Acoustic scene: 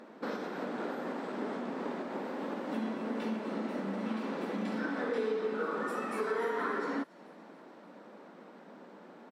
subway station